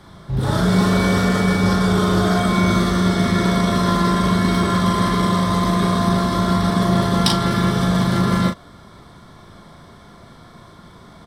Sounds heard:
coffee machine